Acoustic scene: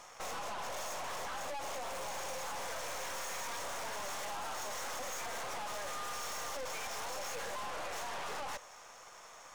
subway